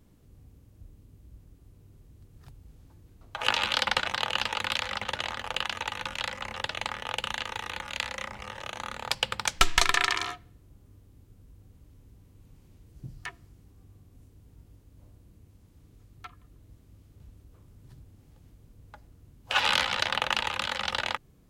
Ruletti pyörii muutaman kerran. Lähiääni.
Paikka/Place: Suomi / Finland / Helsinki, RAY
Aika/Date: 19.10.1987